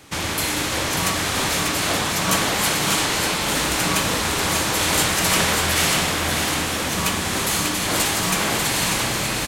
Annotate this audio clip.
02 - armature rolling stock
Sound of rolling armature stock, Recorded on reinforced concrete plant. Recorded on Zoom H6